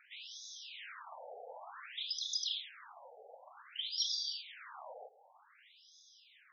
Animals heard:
Black-throated Green Warbler, Ovenbird